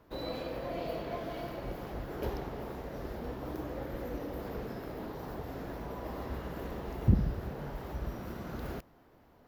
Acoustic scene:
subway station